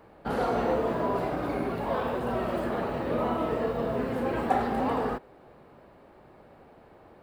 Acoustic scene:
cafe